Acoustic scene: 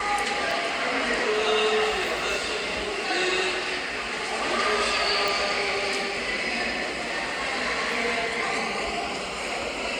subway station